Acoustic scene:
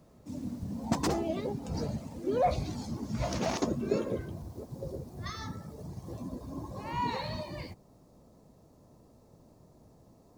residential area